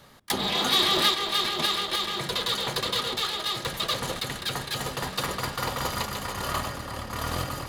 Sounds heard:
engine